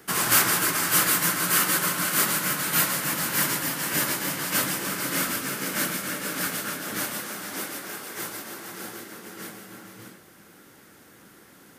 Steam train sound effect
Spoiler alert - From the description, you might be led to believe that this is the sound of an old steam engine slowly chugging its way past you, under a bridge or through an old station. In fact, it is actually the sound of me scrubbing a textured shower-room floor. Nothing more, nothing less.
engine, foley, historic, iron, locomotive, passenger-train, passing, rail, rail-road, railroad, rail-way, soundeffect, steam, steam-locomotive, steam-train, train, trains